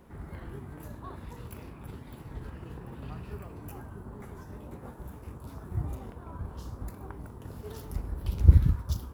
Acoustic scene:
park